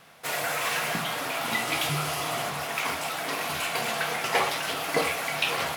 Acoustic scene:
restroom